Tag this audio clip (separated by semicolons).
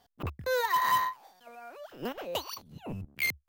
circuit-bent; electronic; freakenfurby; furby; glitch; toy